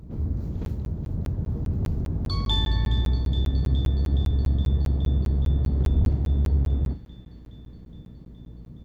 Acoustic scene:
car